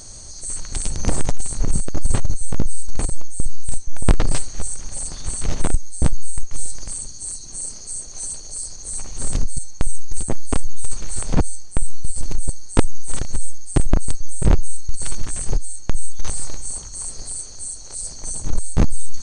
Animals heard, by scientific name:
Adenomera marmorata